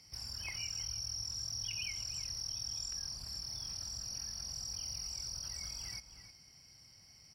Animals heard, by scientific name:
Anaxipha vernalis